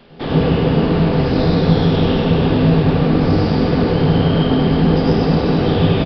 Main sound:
fan